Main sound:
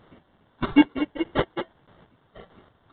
laughter